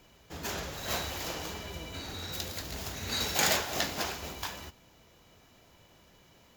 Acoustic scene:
residential area